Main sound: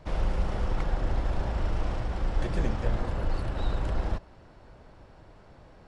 bus